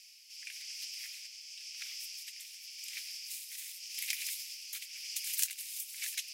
greece naxos walking
A man is walking in a small path near the Kouros of Melanes in the greek island of Naxos. The wind and a fly can be heard as well as each footsteps and the breath of the man.
greece, kouros, walking, wind, melanes, 2011, naxos, walk